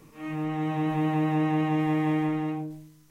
4 cello D#3 Eb3
A real cello playing the note, D#3 or Eb3 (3rd octave on a keyboard). Fourth note in a C chromatic scale. All notes in the scale are available in this pack. Notes played by a real cello can be used in editing software to make your own music.
There are some rattles and background noise. I'm still trying to work out how to get the best recording sound quality.
cello, D-sharp, Eb, E-flat, instrument, scale, string, stringed-instrument, violoncello